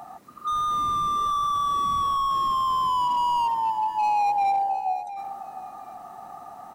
Whistling sound of cat falling from a plane.